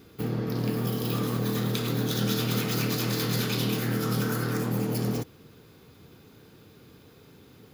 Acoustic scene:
restroom